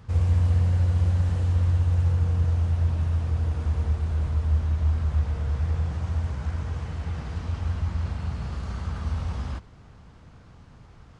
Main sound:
truck